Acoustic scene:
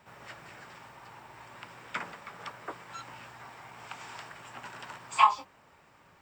elevator